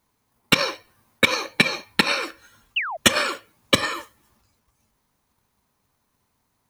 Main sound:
cough